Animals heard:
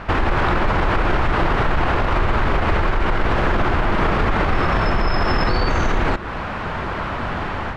Black-throated Green Warbler, Blackburnian Warbler, Ovenbird